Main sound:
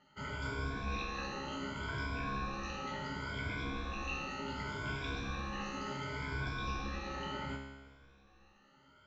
pump